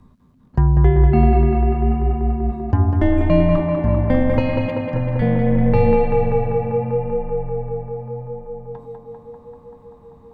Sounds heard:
guitar, plucked string instrument, musical instrument, music